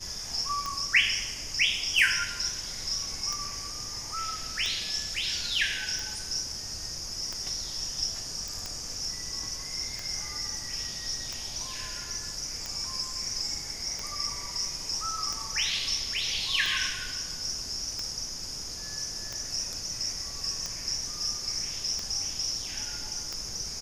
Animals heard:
Black-capped Becard, Black-faced Antthrush, Buff-throated Woodcreeper, Dusky-capped Greenlet, Gray Antbird, Hauxwell's Thrush, Screaming Piha